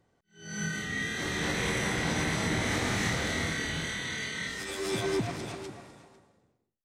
Sci-fi sound effects (16)
Sound design elements.
Effects recorded from the field of the ZOOM H6 recorder,and microphone Oktava MK-012-01,and then processed.
Sound composed of several layers, and then processed with different effect plug-ins in: Cakewalk by BandLab, Pro Tools First.
I use software to produce effects:
Ableton Live
VCV RACK 0.6.0
Pro Tools First
cinematic, atmosphere, woosh, background, glitch, moves, game, destruction, dark, transition, impact, scary, opening, abstract, horror, metalic, Sci-fi, transformation, transformer, futuristic, rise, noise, hit, morph, drone, metal, stinger